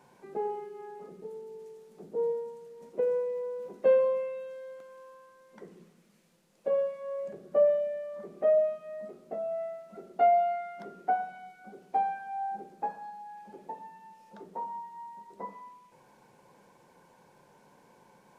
Piano sounds - individual keys as named
Instrument, Pitch